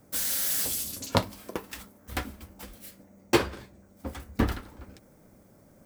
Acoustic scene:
kitchen